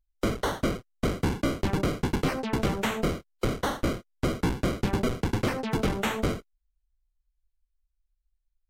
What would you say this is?
Bitty Boss
A classic 8-bit music made using beepbox.
8-bit, robotic, electronic, chiptune, 8, music, boss, bit, game, computer, games, 1980s, 8bit, robot